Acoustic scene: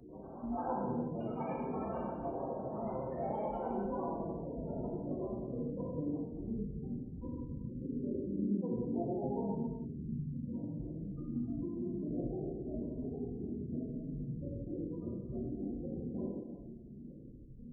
crowded indoor